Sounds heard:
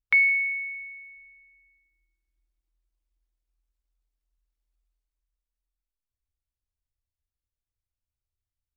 piano, keyboard (musical), musical instrument, music